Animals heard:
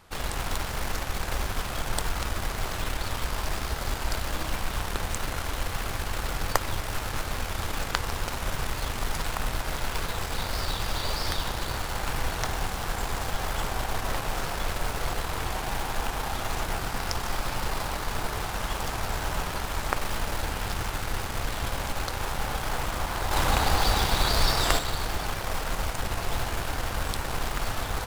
Brown Creeper, Common Yellowthroat